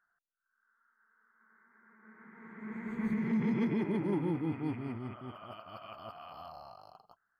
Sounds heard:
laughter, human voice